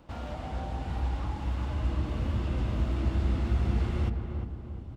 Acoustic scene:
subway station